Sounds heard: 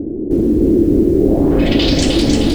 coin (dropping), domestic sounds and home sounds